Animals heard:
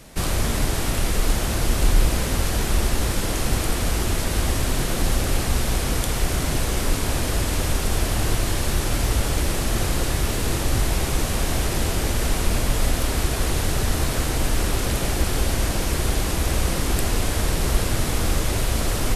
Eastern Wood-Pewee